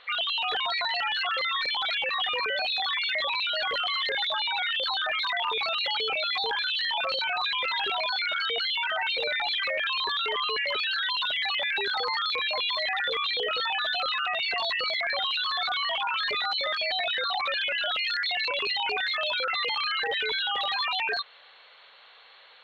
testing new generator. this one seems to imitate robot talk sfx.